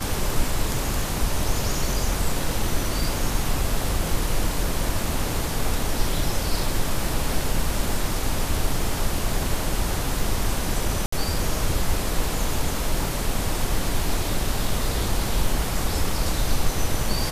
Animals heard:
American Redstart, Black-throated Green Warbler, Magnolia Warbler, Ovenbird